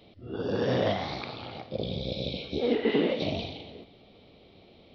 It is the sound that i made by myself. Used mic-delay only.